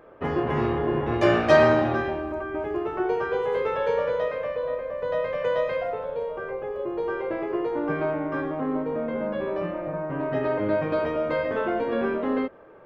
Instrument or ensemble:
solo piano